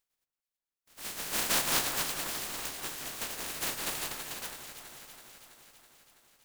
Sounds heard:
laughter, human voice